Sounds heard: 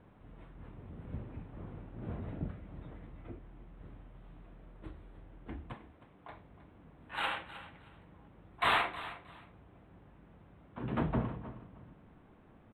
door open close, footsteps